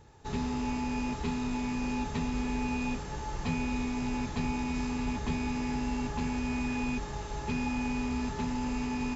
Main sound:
slide rail